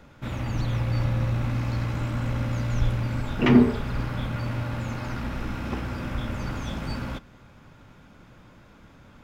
Excavator Departing
A stereo field-recording of a steel tracked 6 ton excavator traveling along a gravelly farm track whilst dangling a selection of buckets. From left to right (below the mics throughout), at 4:00 it turns to it's left away from the mics 4:40 a 90° left on to tarmac before loading on a low loader.Rode NT-4 > Fel battery pre-amp > Zoom H2 line-in.